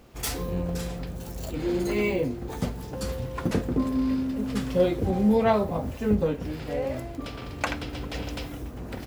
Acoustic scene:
restaurant